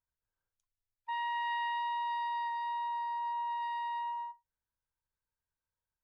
Sax Soprano - A#5
Part of the Good-sounds dataset of monophonic instrumental sounds.
instrument::sax_soprano
note::A#
octave::5
midi note::70
good-sounds-id::5598
neumann-U87, multisample, sax, soprano, single-note, good-sounds, Asharp5